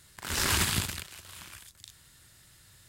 Munch 10 (long)
Some gruesome squelches, heavy impacts and random bits of foley that have been lying around.
foley, gore, vegtables